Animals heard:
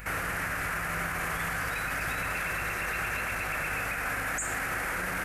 Northern Flicker, unidentified bird